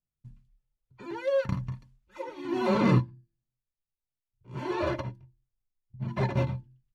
20180426 Sliding on wet glass
friction, glass, onesoundperday2018, slide, sliding, squeak, wet